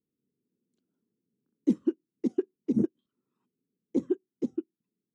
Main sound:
cough